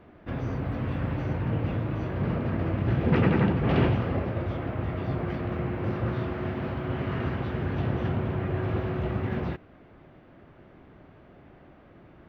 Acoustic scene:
bus